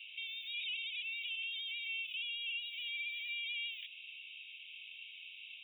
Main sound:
mosquito